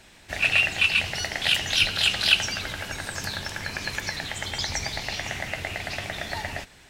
20060426.bolin.day.02
mixture of various bird species singing near a pond in Doñana National Park. Sennheiser ME62 into iRiver H120 / multiples cantos de pájaros cerca de una laguna
insects, nature, pond, spring, marshes, birds, field-recording, donana, white-stork